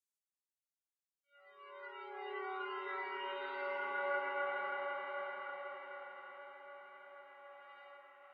artificial synthetic sound
A sci-fi sound created with a free vst instrument. It's good for "alien" type atmospheres or intros.
alien, artificial, effects, fx, sci-fi, sound, synth, synthetic